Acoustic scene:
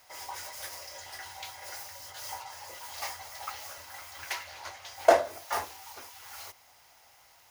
kitchen